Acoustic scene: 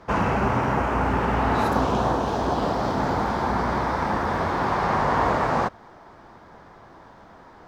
street